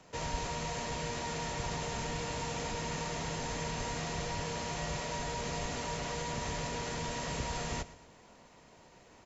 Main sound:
fan